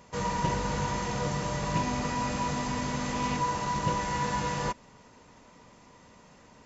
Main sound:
slide rail